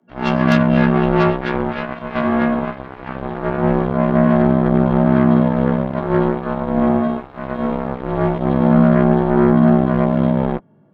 Custom pad I created using TAL Sampler.
C2, sample, pad, synthesizer, synth, single-note, loop, ambient, atmosphere, electronic